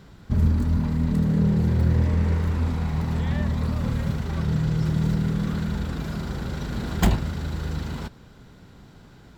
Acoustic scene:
street